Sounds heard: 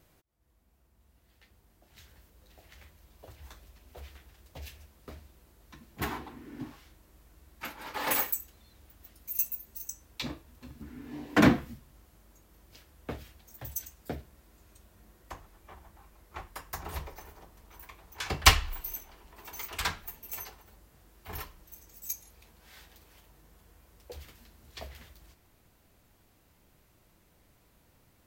door open close, footsteps, keychain, wardrobe drawer open close